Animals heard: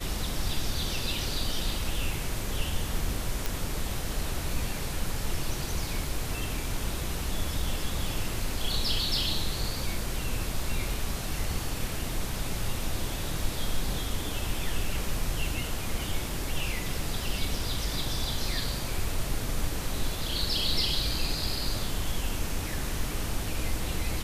American Robin, Chestnut-sided Warbler, Mourning Warbler, Ovenbird, Pine Warbler, Scarlet Tanager, Veery